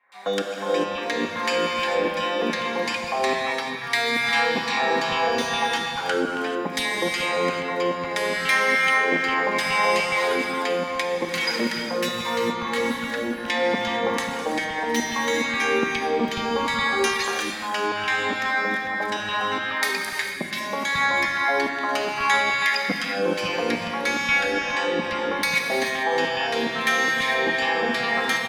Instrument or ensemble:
acoustic guitar